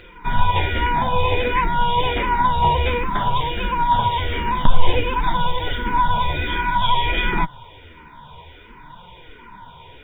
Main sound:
mosquito